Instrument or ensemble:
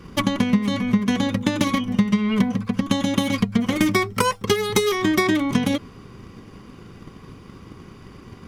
acoustic guitar